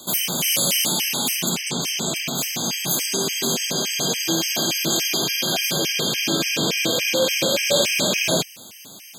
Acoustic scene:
subway station